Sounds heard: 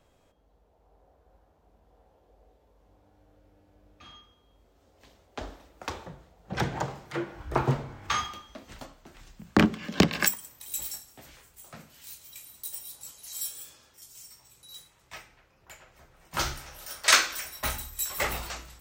bell ringing, door open close, footsteps, keychain, wardrobe drawer open close